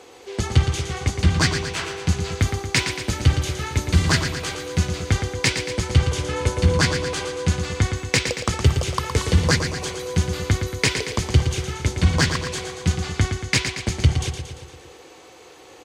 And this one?
Loop DreamWorld TheCircus 02
A music loop to be used in storydriven and reflective games with puzzle and philosophical elements.